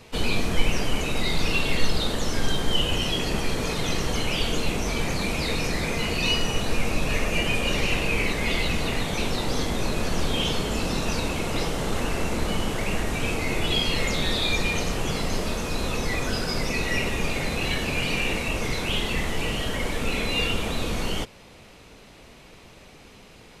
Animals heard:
Iiwi, Red-billed Leiothrix